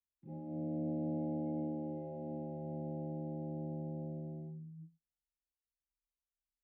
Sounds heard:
bowed string instrument, musical instrument, music